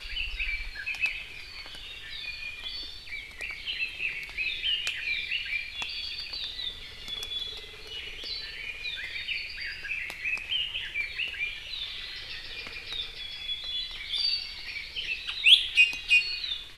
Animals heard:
Apapane, Hawaii Amakihi, Iiwi, Red-billed Leiothrix